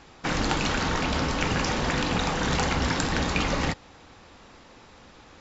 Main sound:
pump